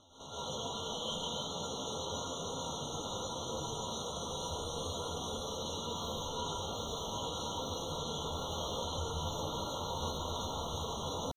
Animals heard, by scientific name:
Meimuna opalifera